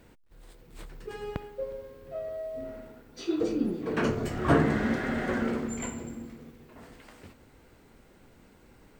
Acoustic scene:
elevator